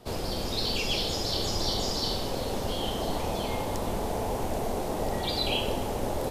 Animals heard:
Ovenbird, Red-eyed Vireo